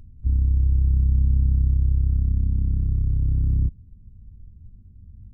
spooky ambience 1
A scary or dark ambient sound. Made in FL Studio with 3x Osc and SimSynth.
ambience, ambient, atmosphere, background, creepy, drone, horror, scary, synth